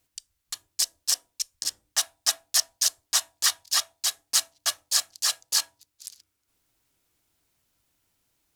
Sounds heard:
tools